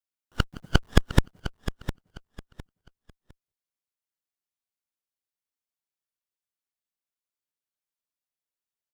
Beatboxer squirrel
audacity, beatboxer, by, made, squirrel